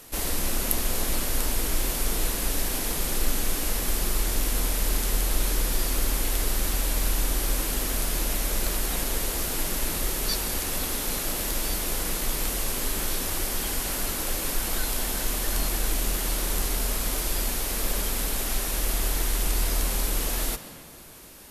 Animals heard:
Hawaii Amakihi